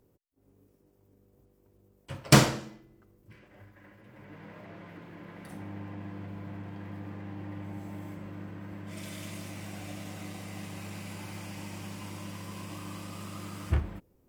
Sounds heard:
microwave, running water